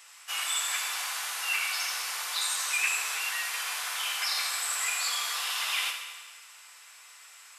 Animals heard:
Black-capped Chickadee, Gray Catbird